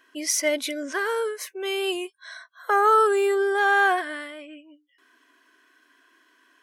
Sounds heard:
female singing, human voice, singing